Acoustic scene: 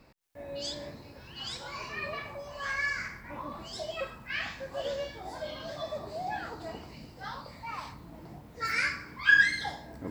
park